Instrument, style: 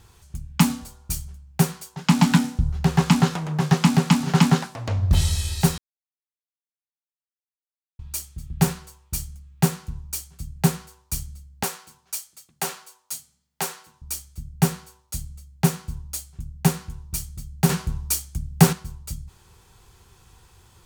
drum kit, rock